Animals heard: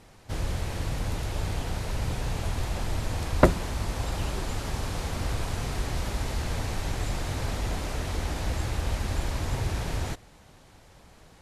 Black-capped Chickadee